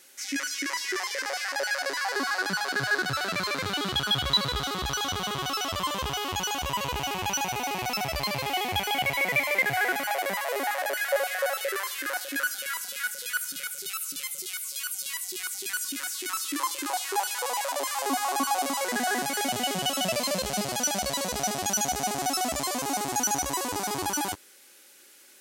Chip Dipper G Hiroshi 100
Very stylish and retro sounding sound synth made in ableton live
8-bit, arcade, chip, chippy, chiptune, computer, decimated, lo-fi, noise, retro, sweep, vgm, video-game